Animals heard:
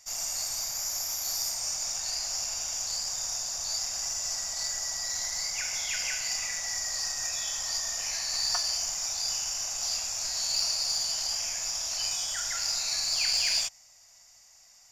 Buff-breasted Wren, Rufous-fronted Antthrush